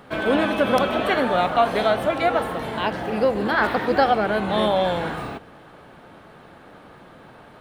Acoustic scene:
crowded indoor